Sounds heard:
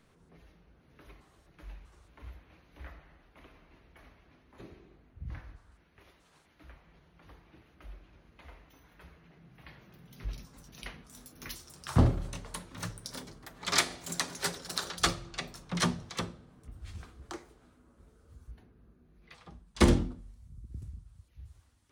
door open close, footsteps, keychain